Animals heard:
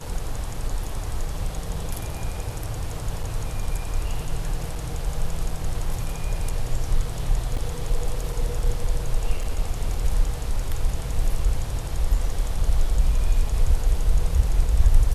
Blue Jay, Great Crested Flycatcher